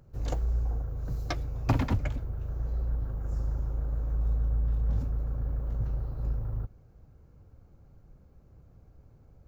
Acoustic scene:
car